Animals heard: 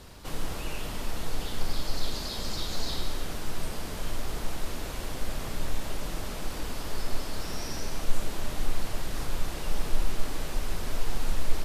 Black-throated Blue Warbler, Ovenbird, Scarlet Tanager